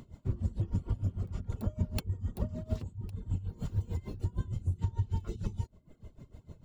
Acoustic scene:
car